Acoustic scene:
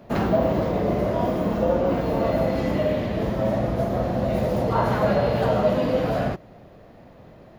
subway station